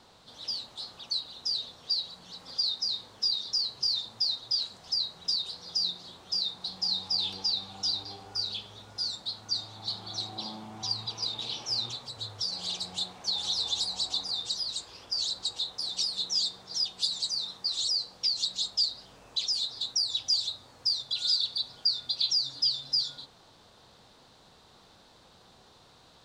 This was recorded on a small sony dictation recorder called the ICD-UX560F with it's built-in mic. The scene used was the "The Auto Rec" with the mic Sensitivity at medium.
The original recording was separated into two parts. Hopefully this will be use.